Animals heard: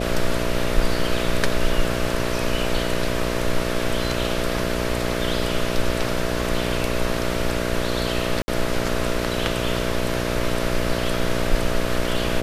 Red-eyed Vireo, Scarlet Tanager